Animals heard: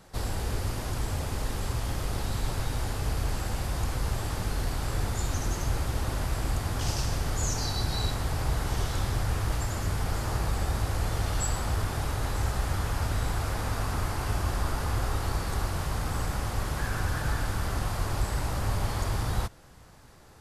Black-capped Chickadee, Gray Catbird, unidentified bird